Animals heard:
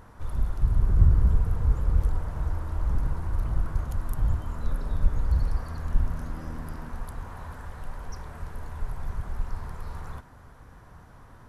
Eastern Phoebe, Song Sparrow